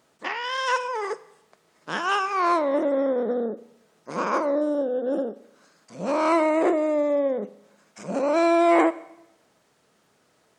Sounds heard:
cat, domestic animals and pets, animal